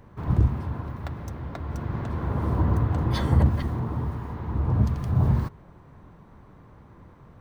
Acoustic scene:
car